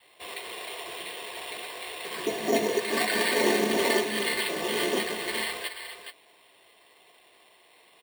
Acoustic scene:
restroom